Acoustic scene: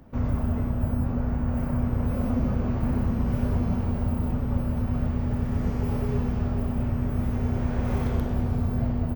bus